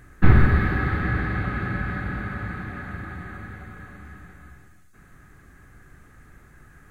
Epic Logo Intro part 1: Impact and Gas
Made for this request in Audacity. .aup available here.
Something moves fast and then explodes and a voice gas sound remains.
Part of what can be seen in:
audacity, breaking, destruction, device, effect, epic, float, gas, haunted, horror, intro, logo, mixed, scary, showdown